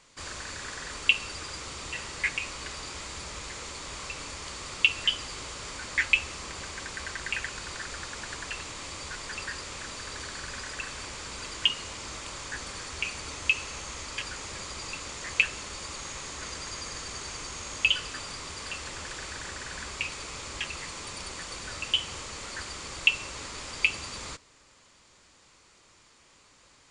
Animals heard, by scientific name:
Boana bischoffi, Sphaenorhynchus surdus